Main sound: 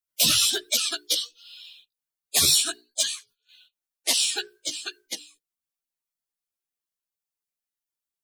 cough